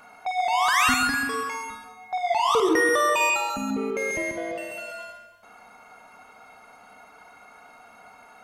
analog synthesizer synth electronic noise electro
analog, electro, electronic, noise, synth, synthesizer